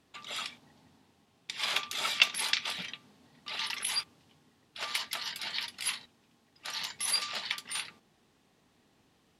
A bunch of squeaky metal sounds I made with a metal cart to accompany swinging objects in a short animation project.
Recorded in Audacity using the stock mic in a 2010 MacBook Pro.